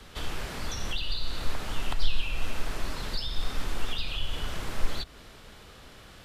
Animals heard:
Red-eyed Vireo